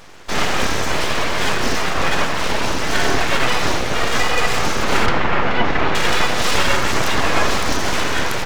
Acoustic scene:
crowded indoor